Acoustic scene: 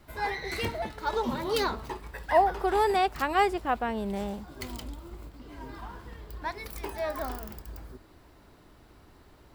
park